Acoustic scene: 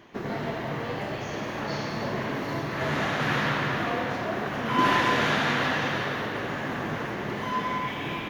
subway station